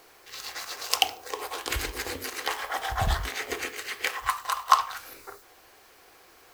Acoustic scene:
restroom